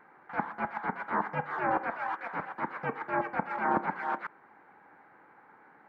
Wierd Loop 006 120bpm
Loops created by cut / copy / splice sections from sounds on the pack Ableton Live 22-Feb-2014.
These are strange loops at 120 bpm. Hopefully someone will find them useful.
loop, rhythmic, delay, strange, 120bpm, seamless-loop, synthesized, synthetic, echo, loopable